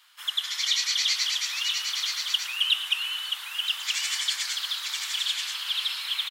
Recorded with Zoom H2 at 7:30 am. Near street-noice with several birds
morning, graz, 6channel, birds, garden